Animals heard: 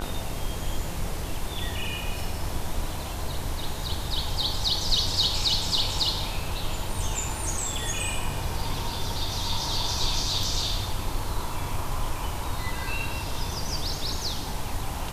Black-capped Chickadee, Blackburnian Warbler, Chestnut-sided Warbler, Eastern Wood pewee, Ovenbird, Scarlet Tanager, Wood Thrush